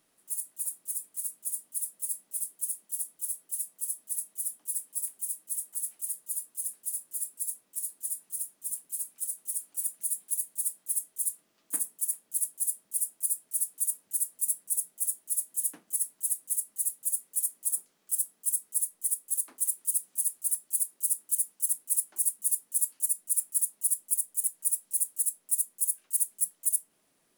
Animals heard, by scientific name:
Liara magna